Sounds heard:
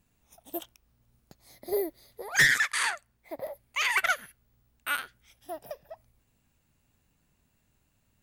laughter, human voice